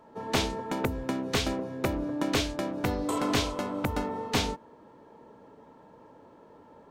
gear infinite 010 - electronic loop mode.
house, mode, infinite, synth, club